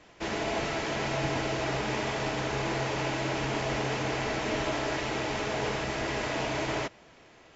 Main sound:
fan